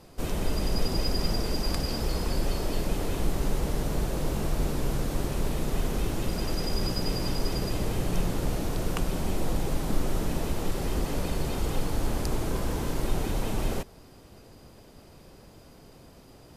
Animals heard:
Dark-eyed Junco, Red-breasted Nuthatch, Yellow-rumped Warbler